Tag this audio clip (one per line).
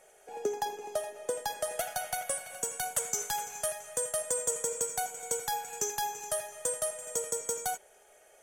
179BPM
Bass
Beat
DnB
Dream
Drum
DrumAndBass
DrumNBass
Drums
dvizion
Fast
Heavy
Lead
Loop
Melodic
Pad
Rythem
Synth
Vocal
Vocals